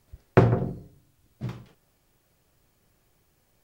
Door - Close 04
A door close
close, closing, door, doors, open, opening